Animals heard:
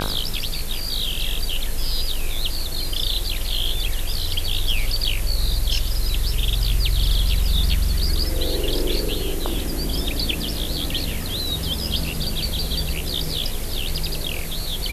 Eurasian Skylark, Hawaii Amakihi